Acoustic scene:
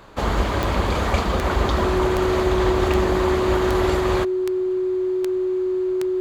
park